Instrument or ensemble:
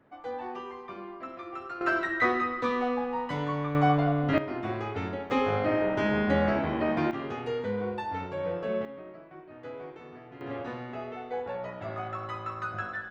solo piano